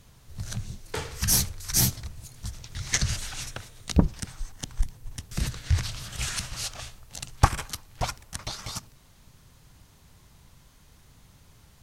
Pencil writing on paper. Recorded in my office with a Sony PCM Recorder.